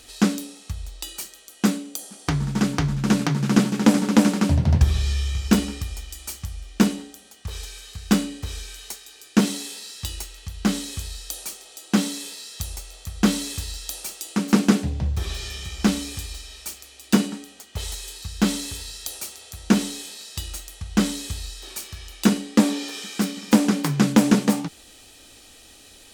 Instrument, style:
drum kit, rock